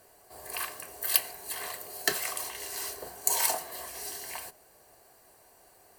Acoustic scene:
kitchen